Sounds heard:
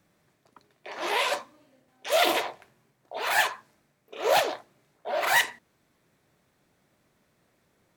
zipper (clothing), domestic sounds and home sounds